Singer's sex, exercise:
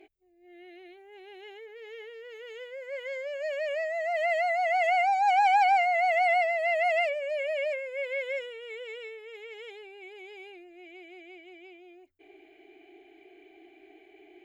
female, scales